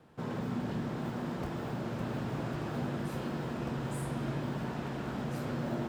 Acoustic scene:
subway station